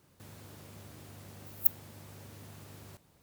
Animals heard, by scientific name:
Poecilimon affinis